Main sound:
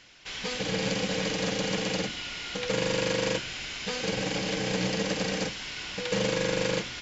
slide rail